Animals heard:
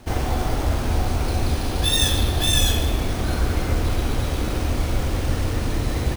Blue Jay